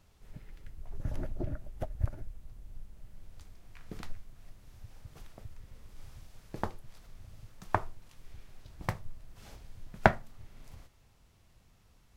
footsteps inside a house